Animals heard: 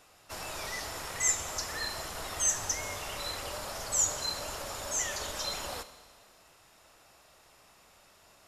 Collared Sunbird